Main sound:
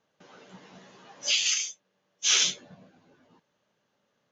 sniff